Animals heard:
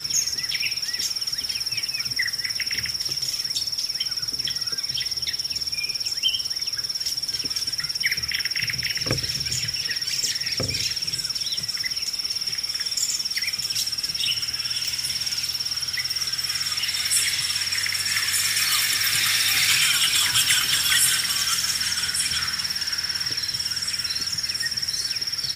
White-browed Sparrow-Weaver